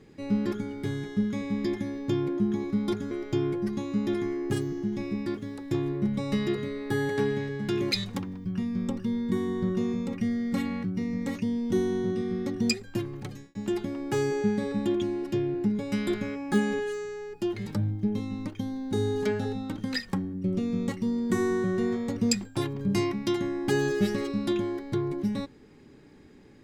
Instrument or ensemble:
acoustic guitar